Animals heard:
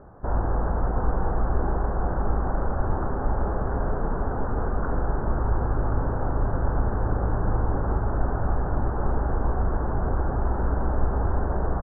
Eastern Wood pewee, Ovenbird, Red-eyed Vireo